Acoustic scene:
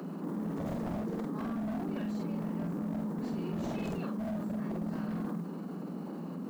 car